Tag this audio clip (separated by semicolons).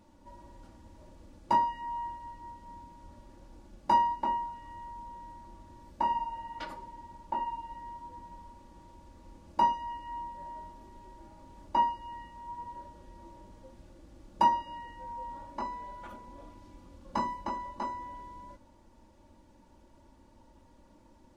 background; noise; piano; tune